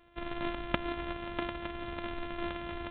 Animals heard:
Hawaii Amakihi